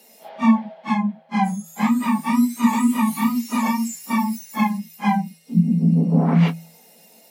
Touch Down Music EDM
Touch Down Drop Music
hop, music, edm, touchdown, hip, beat, club, trance